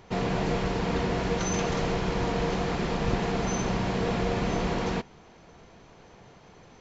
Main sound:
fan